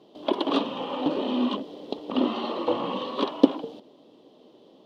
CD-Tray Old model
This is a recording i took of a old CD-Rom drive in my system.
It has the opening sound first then the button click then the retracting sound.
circa 1999 DVD-Rom player ripped from a old gateway computer that died.
I hope some of you make great use of this sound.
more will be coming.
Enjoy!
cd, machine, mechanical, rom, technological, technology, tray